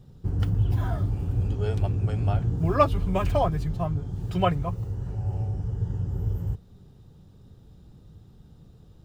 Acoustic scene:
car